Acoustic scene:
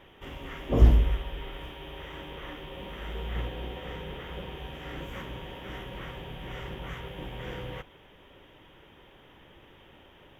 elevator